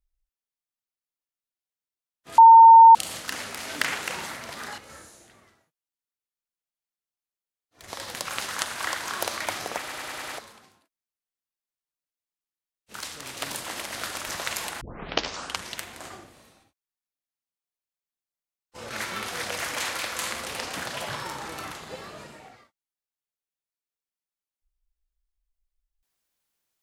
190627 clapping crowd a scatter of applause
crowds with fewer clapping
clapping, applaud, applause